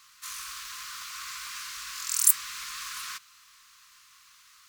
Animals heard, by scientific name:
Lluciapomaresius stalii